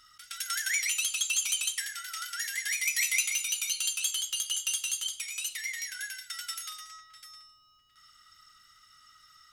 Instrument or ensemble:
flexatone